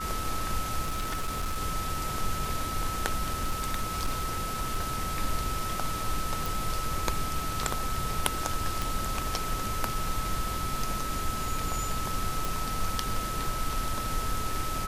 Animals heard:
Golden-crowned Kinglet